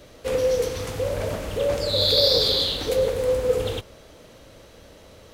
Rain in the Backyard
Same backyard, same equipment (Sony TCD-D8, AT 822 microphone and Prefer preamp) then the "Morning has broken track", this time with rain.